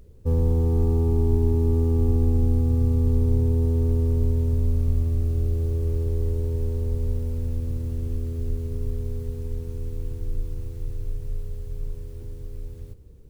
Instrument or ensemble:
grand piano